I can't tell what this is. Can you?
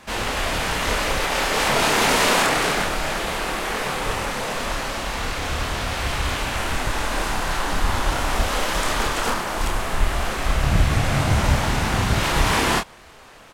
Waves at the beach
Recorded at the beach with some wind. Used a deadcat + H1